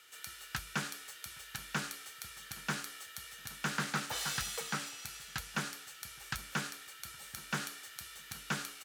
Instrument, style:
drum kit, jazz